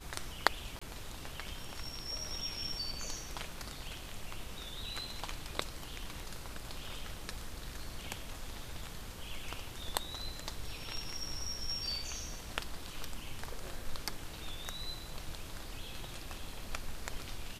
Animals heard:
Black-throated Green Warbler, Eastern Wood pewee, Red-eyed Vireo